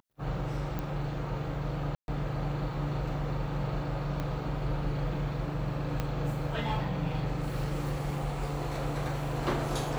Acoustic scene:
elevator